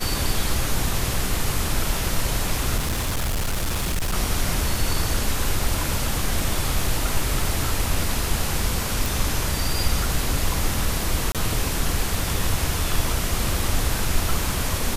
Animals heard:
Black-throated Green Warbler